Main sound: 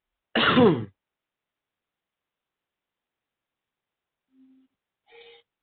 cough